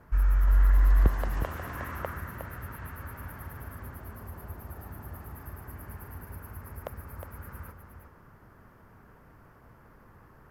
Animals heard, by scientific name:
Neoconocephalus ensiger